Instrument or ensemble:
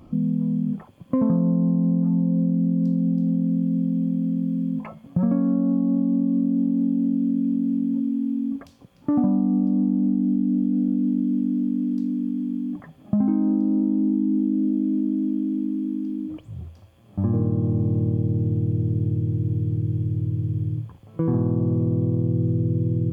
electric guitar